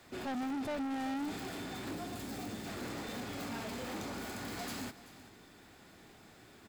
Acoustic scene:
cafe